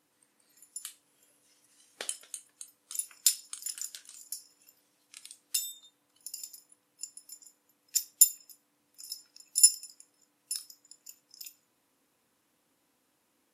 Dog Collar Jingling
Jingling a dog collar with a tag on it. Recorded on Razer Kraken Kitty and cleaned up in Audacity.
collar, dog, jingle, jingling, metal, tag